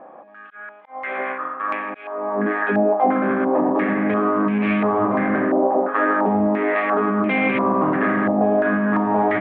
melody of mine
Recorded rhythm part. Could be used as background music, or in your composition if you want so. I'm sorry for that quality and some little noises
electric, guitar, indie